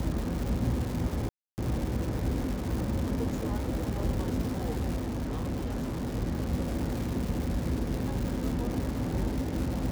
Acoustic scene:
subway